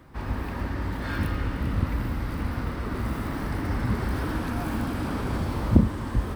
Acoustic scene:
street